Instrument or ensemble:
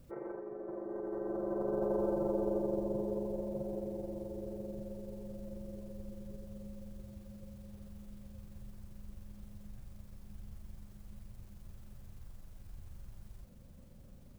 gong